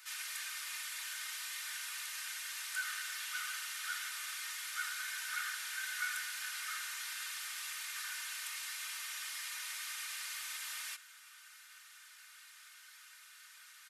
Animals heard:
American Crow